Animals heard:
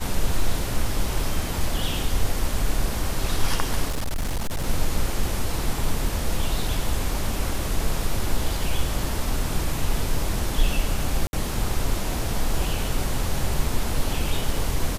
Red-eyed Vireo